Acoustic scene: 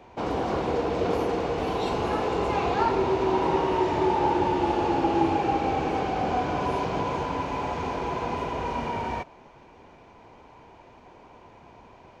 subway station